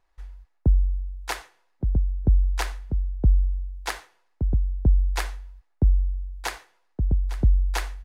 TruthBeat 2 is the kick drum and claps without the snare overlayed on 2 and 4.